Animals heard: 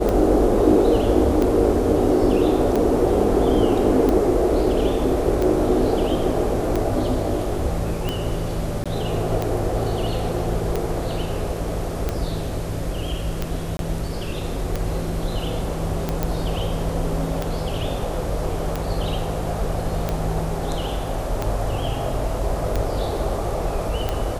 Red-eyed Vireo